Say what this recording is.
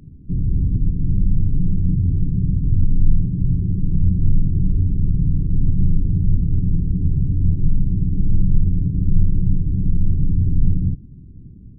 space rumble for satellite in orbit (among others)
soundscape, space, pad, drone, ambient